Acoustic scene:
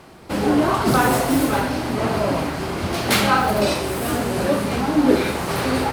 crowded indoor